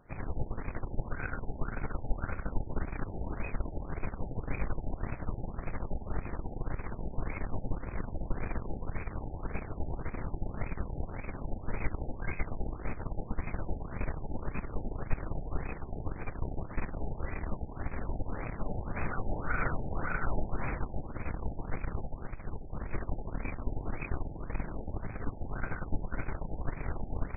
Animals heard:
American Crow, Black-throated Blue Warbler, Black-throated Green Warbler, Eastern Wood pewee, Ovenbird, Red-eyed Vireo, Rose-breasted Grosbeak, Wood Thrush